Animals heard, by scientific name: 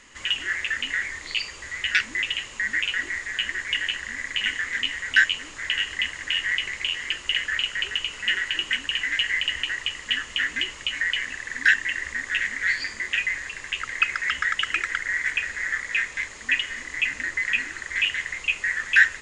Boana bischoffi, Dendropsophus minutus, Leptodactylus latrans, Sphaenorhynchus surdus